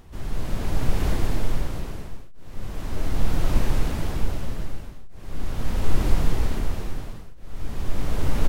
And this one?
Brown noise generated with Cool Edit 96. Envelope effect applied.